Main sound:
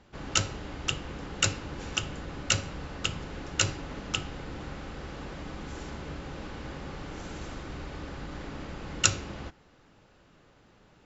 valve